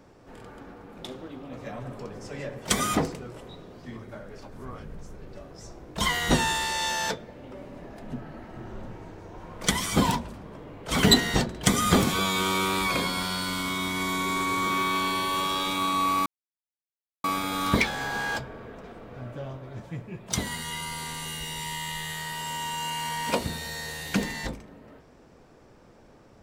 Servo noises
Recorded on Marantz PMD661 with Rode NTG-2
While working on a project I saw a man operating a machine with tank-treads designed for lifting wheelchairs up and down stairs. I took him aside and asked if I could record the internal motors and servos working.